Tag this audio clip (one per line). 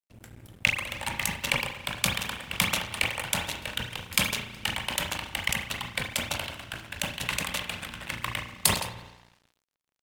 typing
mouse
campus-upf
computer-room
UPF-CS14
working
office
keyboard